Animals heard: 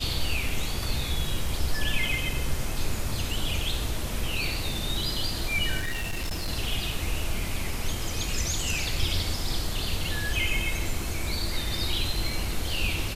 Black-and-white Warbler, Blackburnian Warbler, Eastern Wood pewee, Ovenbird, Red-eyed Vireo, Rose-breasted Grosbeak, Veery, Wood Thrush